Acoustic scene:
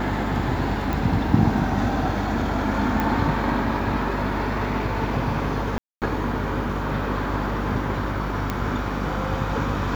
street